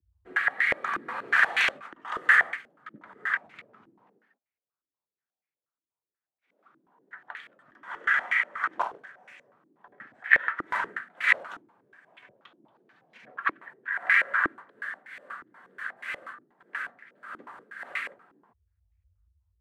Blinds of windows are being drawn open and shut.